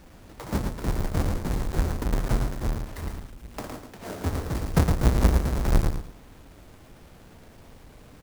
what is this
Walking down Stairs
walking down the stairs
foot, stairs, walk